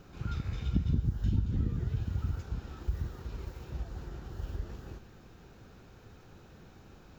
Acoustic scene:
residential area